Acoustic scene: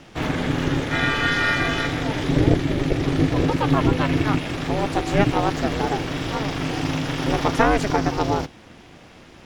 street